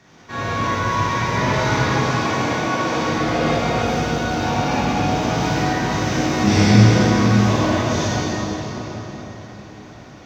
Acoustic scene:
crowded indoor